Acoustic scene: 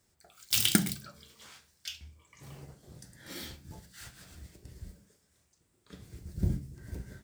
restroom